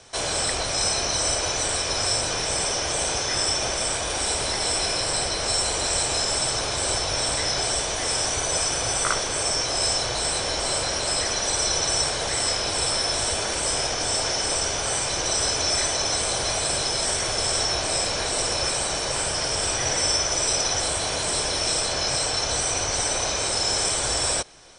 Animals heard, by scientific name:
Phyllomedusa distincta